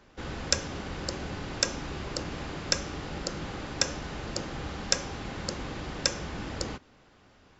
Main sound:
valve